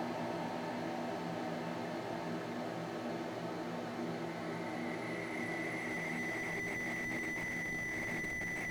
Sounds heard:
microwave oven, domestic sounds and home sounds